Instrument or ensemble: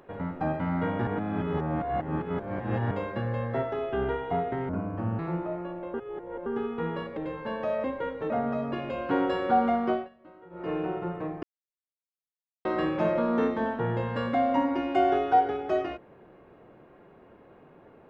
solo piano